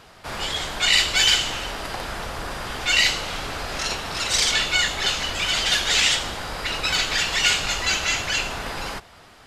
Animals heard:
Crimson-fronted Parakeet